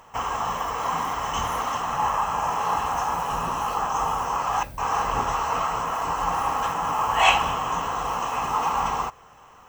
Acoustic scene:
park